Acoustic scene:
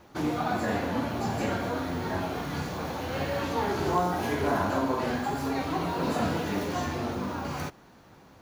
crowded indoor